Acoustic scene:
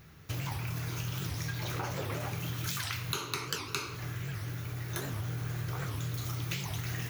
restroom